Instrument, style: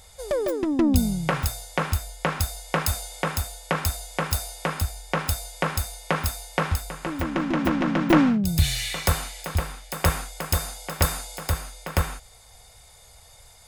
drum kit, rock